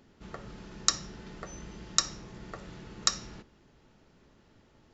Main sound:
valve